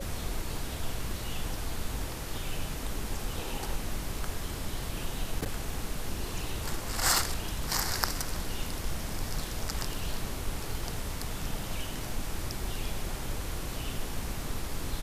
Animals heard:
Red-eyed Vireo